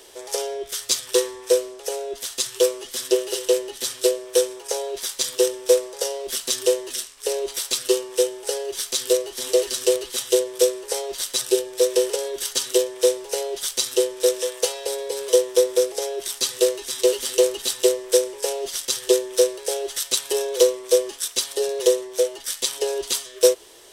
Calango2berimbau
Capoeira Mestre Calango was nice enough to do a couple of short recordings on the berimbau for me. A berimbau is a one stringed instrument with the string made from the inside liner of a truck tire, it has a claxia(sp?) a shaker with it and is modulated by placing the gourd against the stomach and removing it.
66, 67, birmbau, capoeira, hdp2, music, sennheiser, tascam